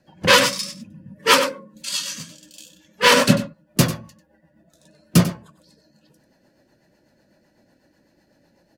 heavy squeak
The sound of a mailbox making a screeching noise
door, h4nzoom, at875r, field-recording, mailbox, hinge, outdoors, xlr